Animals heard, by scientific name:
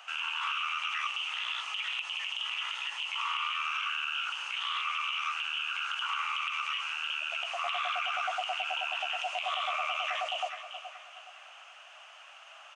Boana bischoffi, Dendropsophus nahdereri, Rhinella icterica, Scinax perereca, Sphaenorhynchus surdus